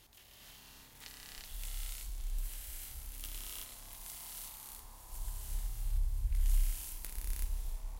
Glitch - steps
Walking on a rural village next to Castelo de Vide (Alentejo, Portugal). Field recording highly processed as a GLITCH Beat Loop. It was originally processed at 140 bpm, but it can be worked.
I've been using it in experimental electronic performances using a laptop with GIADA, and another one with ableton live.
svayam
experimental, footsteps, fx, glitch, pitch, processed